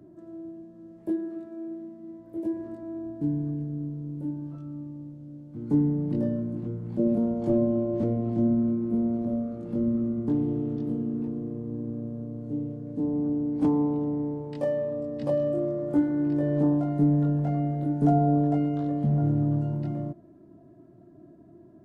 Dark Night - Piano Sad Mood Drama Slow Chill Thriller Cinematic Experimental Modern Atmo Music Surround
Thriller, Drama, Film, Surround, Keys, Experimental, Movie, Atmosphere, Mood, Night, Modern, Chill, Slow, Cinematic, Piano, Horror, Sad, Music, Dark, Ambient, Atmo, Ambience